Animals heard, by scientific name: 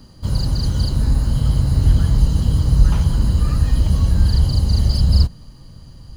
Teleogryllus mitratus